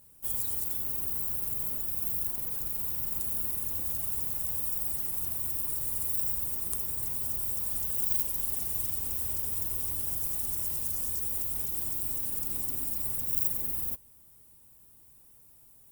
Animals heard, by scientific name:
Chorthippus apricarius